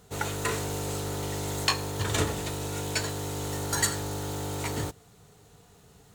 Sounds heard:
coffee machine, cutlery dishes, running water